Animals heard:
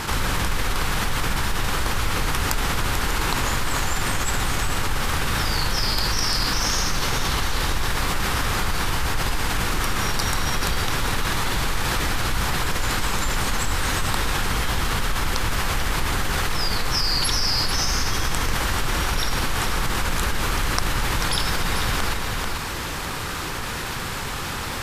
Black-capped Chickadee, Black-throated Blue Warbler, Black-throated Green Warbler, Blackburnian Warbler, Hairy Woodpecker